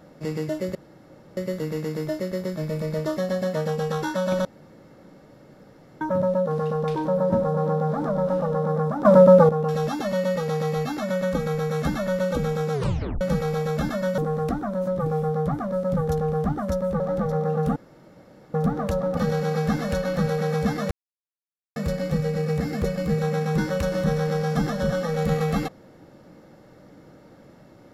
Testing Dato DUO
Testing the electronic music instrument Dato DUO in the Musikinstrumenten Museum (Berlin). Recorded on July 17, 2018, with a Zoom H1 Handy Recorder.
electronic, improvisation, techno, dato-duo